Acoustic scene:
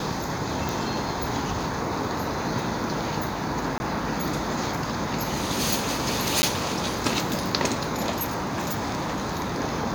park